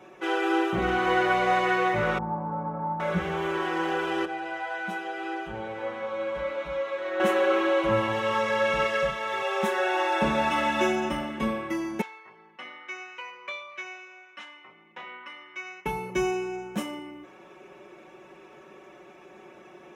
It's time for an adventure
A calm melody and sound, it is supposed to create a feeling of being in fairy tale or some fantasy world. Enjoy!
Tranquility, Adventure, Medieval, Fantasy, Fairy-tale